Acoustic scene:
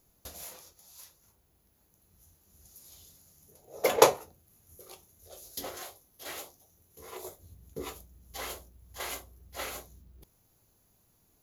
restroom